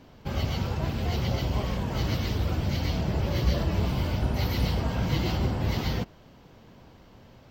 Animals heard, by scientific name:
Pterophylla camellifolia